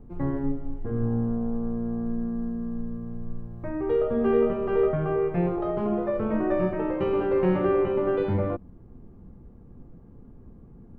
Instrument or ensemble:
solo piano